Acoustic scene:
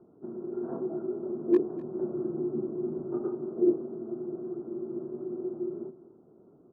subway